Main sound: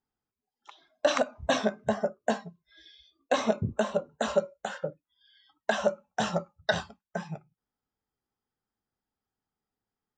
cough